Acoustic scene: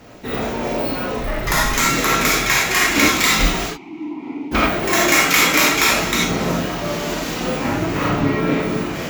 cafe